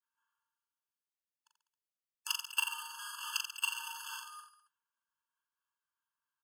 Glitchy sounds02
Processing (Compression, EQ, Reverb) done in FL Studio.
digital, strange, electronic, noise, glitch, weird